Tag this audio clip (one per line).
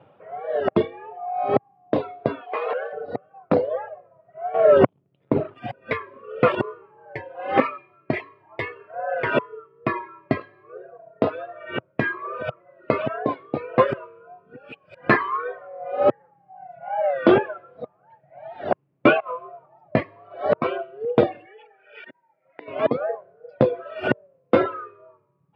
Water
Splash
Liquid
Springy
Boing
Bowls